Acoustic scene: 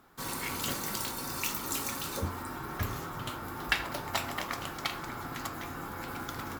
restroom